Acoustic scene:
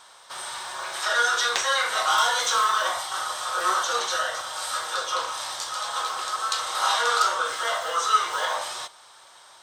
crowded indoor